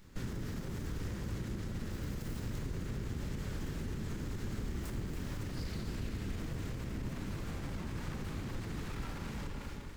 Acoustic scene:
subway